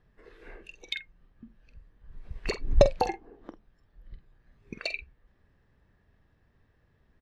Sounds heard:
liquid